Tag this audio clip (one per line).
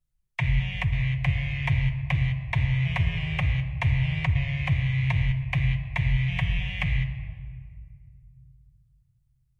fruityloops
beat